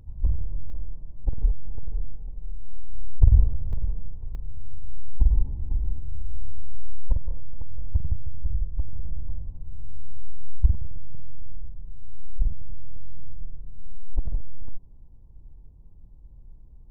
A rather rhythmic series of suspense drums.